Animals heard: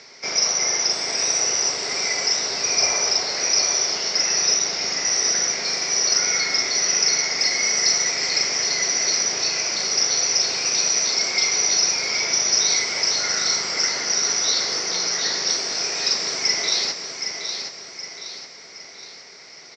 Hauxwell's Thrush